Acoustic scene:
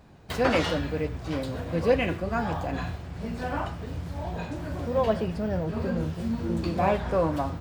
restaurant